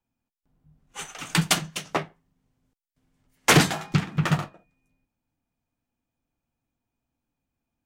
plastic small tools drop
Some small plastic tools being dropped on a wood floor.
Recorded with a Blue Yeti mic, using Audacity.